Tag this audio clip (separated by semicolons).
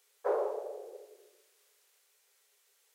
bass; drum; kick